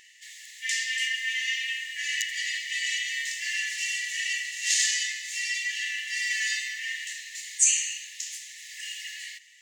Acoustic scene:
subway station